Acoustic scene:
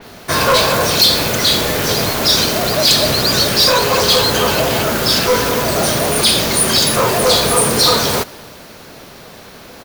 park